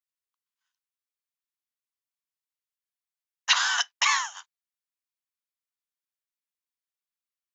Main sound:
cough